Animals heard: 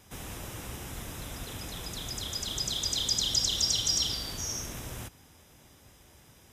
Black-throated Green Warbler, Ovenbird